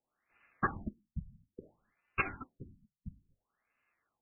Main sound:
cough